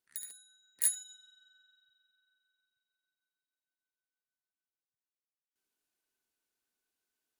Bike bell 07
Bicycle bell recorded with an Oktava MK 012-01
bell, bicycle, bike, ring